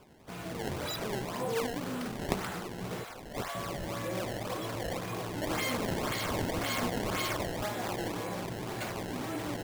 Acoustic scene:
restaurant